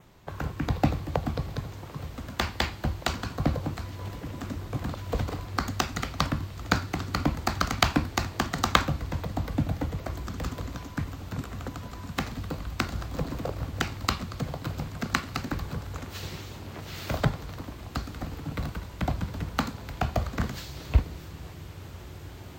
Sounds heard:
keyboard typing